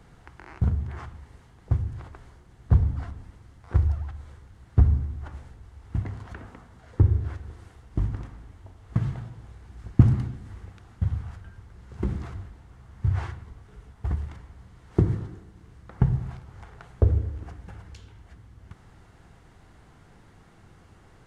Walking Footsteps on Carpet
carpet, Footsteps, corridor, long, a